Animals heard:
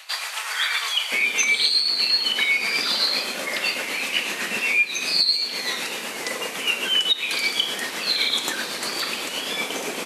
Apapane, Omao